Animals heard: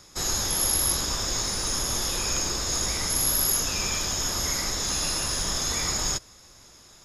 Hauxwell's Thrush